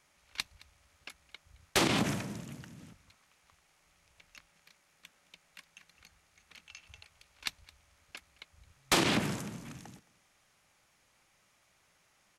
Me firing a friend's custom-made .50 BMG rifle. Sound of the bolt sliding into place along with two reports.Ripped from a personal home video. Recorded circa October 2007.